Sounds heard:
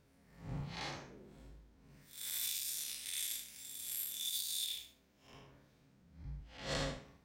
door open close, keychain